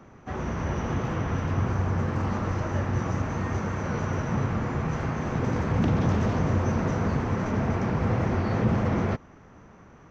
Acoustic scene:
bus